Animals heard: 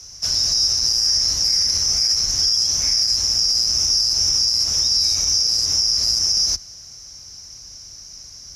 Gray Antbird, Hauxwell's Thrush, Piratic Flycatcher, Screaming Piha